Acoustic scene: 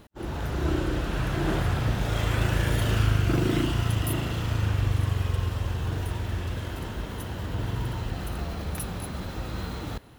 residential area